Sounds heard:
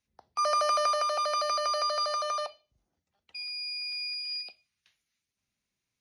bell ringing